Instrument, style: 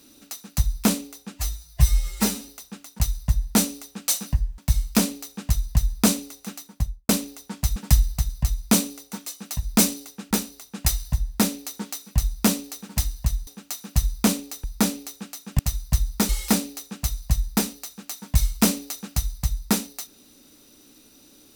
drum kit, funk